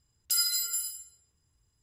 Dropped Spanner 1
Oops, dropped a spanner on the concrete floor of my garage.
harmonics, metal, spanner